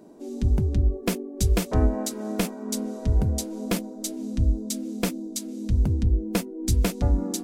Chill background music for multiple purposes created by using a synthesizer and recorded with Magix studio. Edited with audacity.
Like it?